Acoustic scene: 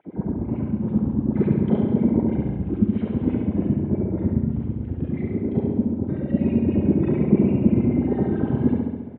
car